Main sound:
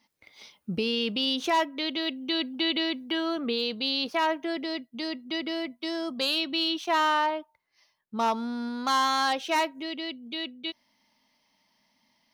sigh